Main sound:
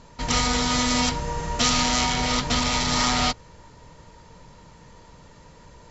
slide rail